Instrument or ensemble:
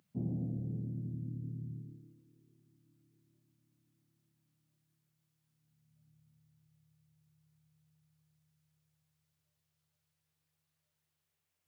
bass drum